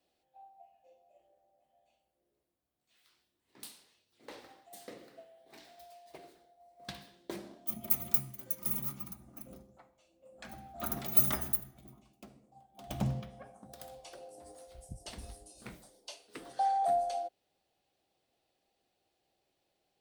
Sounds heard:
door open close, footsteps, keychain, phone ringing